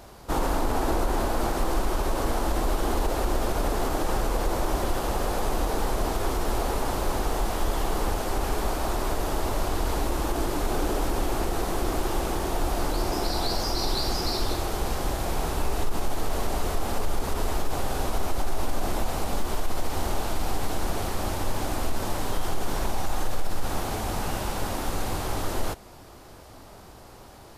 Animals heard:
Common Yellowthroat